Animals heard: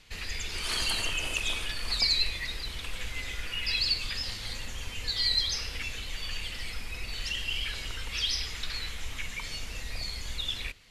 Apapane, Hawaii Akepa, Warbling White-eye